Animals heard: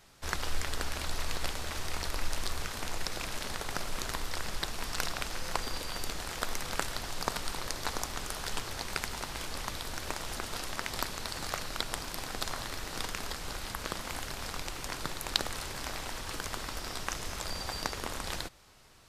Black-throated Green Warbler